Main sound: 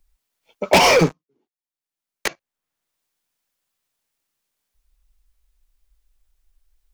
cough